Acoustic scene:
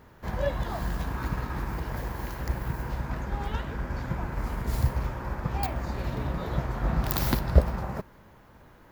park